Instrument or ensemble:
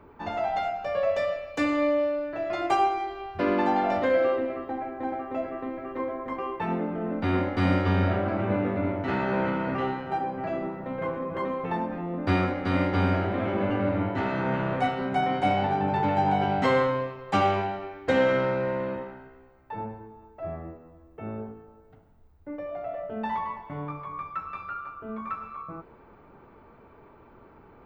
solo piano